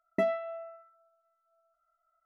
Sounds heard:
acoustic guitar, guitar, plucked string instrument, musical instrument, music